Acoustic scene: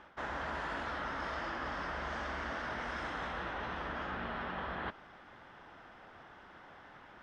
street